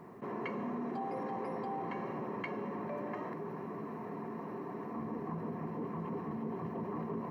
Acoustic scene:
car